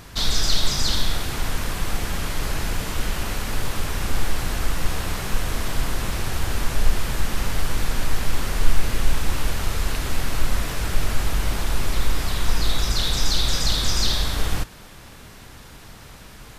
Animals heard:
Ovenbird